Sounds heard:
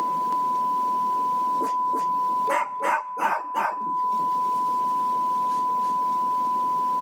dog, domestic animals and pets, animal